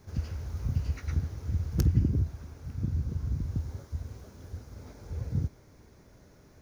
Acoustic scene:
park